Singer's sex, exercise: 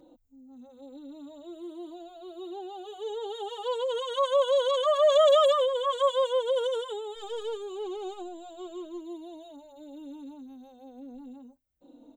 female, scales